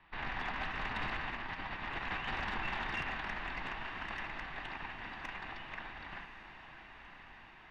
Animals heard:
Apapane